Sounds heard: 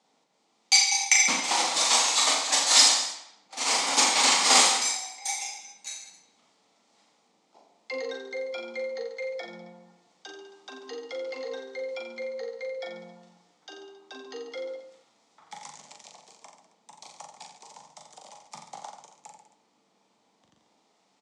cutlery dishes, keyboard typing, phone ringing